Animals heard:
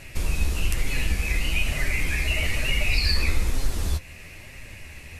Hawaii Akepa, Red-billed Leiothrix